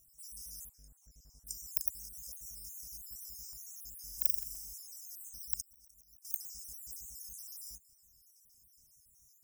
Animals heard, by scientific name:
Poecilimon deplanatus